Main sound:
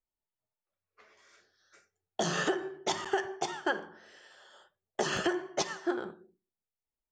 cough